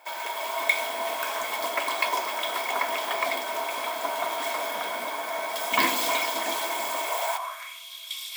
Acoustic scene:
restroom